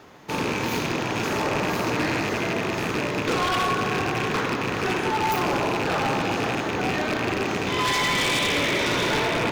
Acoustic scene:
subway station